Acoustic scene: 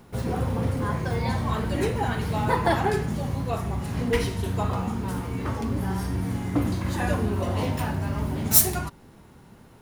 restaurant